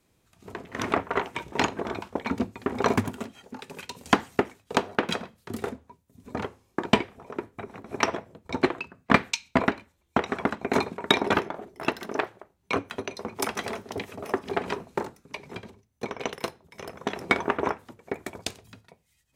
Rummaging Through Wooden Toys v1
An attempt to fill a request for the sound of rummaging through a wooden chest (trunk) filled with wooden toys...
Gear: Zoom H6, XYH-6 X/Y capsule (120 degree stereo image), Rycote Windjammer, mounted on a tripod, late 1800s wooden trunk, various wooden toys/items.
ADPP, antique, chest, foley, objects, tools, toys, trunk, wood, wooden